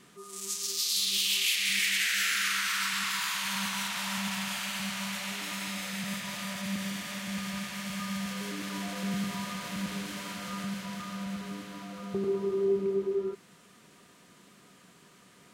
CWD LT population patch risen
ambience, ambient, atmosphere, dark, deep, drone, science-fiction, sci-fi, sfx